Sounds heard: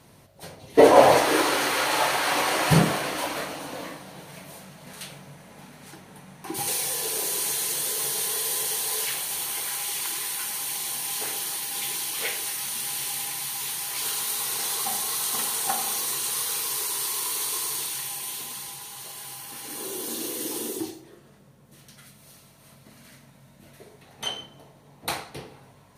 door open close, running water, toilet flushing